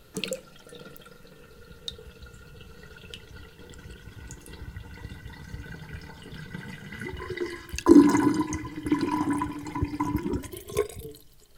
Close perspective of water getting out of the sink